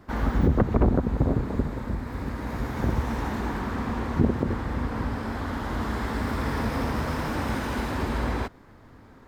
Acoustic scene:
street